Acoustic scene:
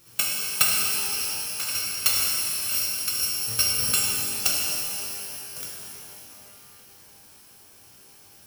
kitchen